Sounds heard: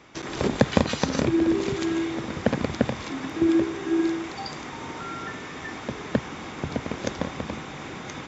keychain, phone ringing